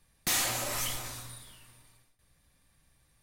magicProjectile impact
Magic projectile exploding against it's target.
Dubbed and edited by me.
blast, energy, explosion, impact, magic, projectile